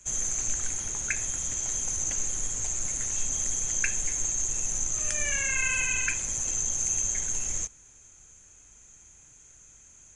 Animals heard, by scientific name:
Leptodactylus podicipinus, Physalaemus albonotatus